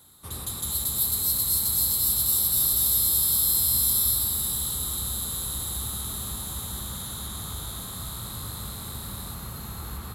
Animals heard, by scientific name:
Neocicada hieroglyphica